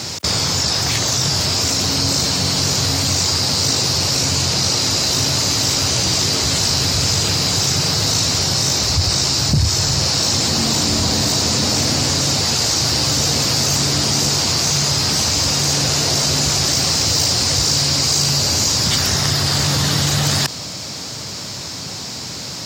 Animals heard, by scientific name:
Megatibicen dealbatus